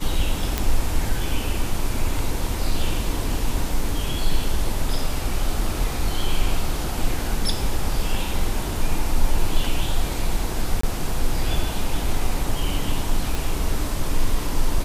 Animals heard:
Hairy Woodpecker, Red-eyed Vireo